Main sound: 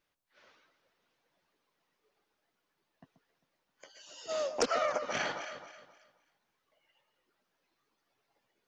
cough